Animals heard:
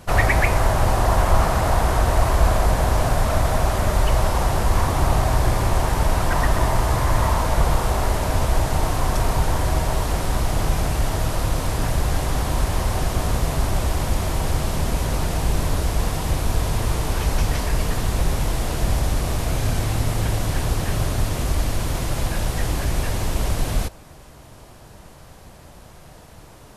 Wood Thrush